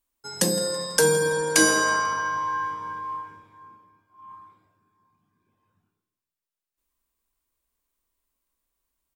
Westminster Quarters, Part 2 of 5
Plastic pen striking sequence of four rods from this set of grandfather clock chimes:
Roughly corresponds to G#4, C5, A#4, D#4 in scientific pitch notation, which is a key-shifted rendition of the second grouping from the Westminster Quarters: